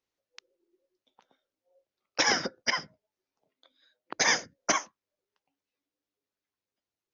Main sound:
cough